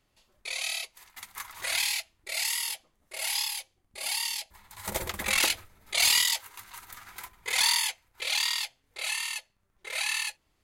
Angry bird screaming
there is a few seconds of a bird screaming
birds, screaming, bird, loud, panska, czech, spsst